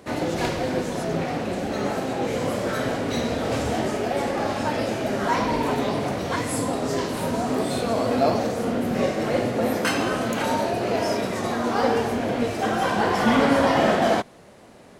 140812 Vienna CafeZentral F
4ch surround recording of the interior of the Café Zentral in Vienna/Austria. It is breakfast time, and visitors of all nations are seated in this famous establishment for coffee, pastry etc, talking and clattering loudly, filling the warm and rich acoustic space with life.
Recording conducted with a Zoom H2.
These are the FRONT channels, mics set to 90° dispersion.